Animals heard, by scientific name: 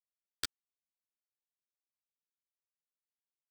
Thopha saccata